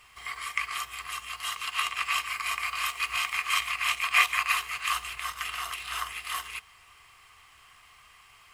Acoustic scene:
restroom